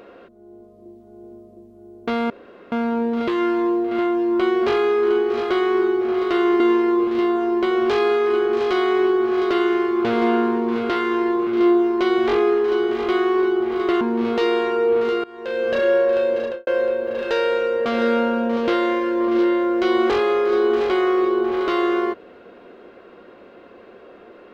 s dist epiano phrase appr110bpm
Several repetitions of single phrase played on my Casio synth.
Tempo is approx. 110 bpm.
distorted, distortion, echo, epiano, melody, piano, violent